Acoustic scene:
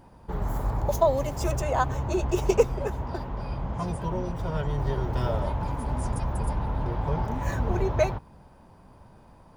car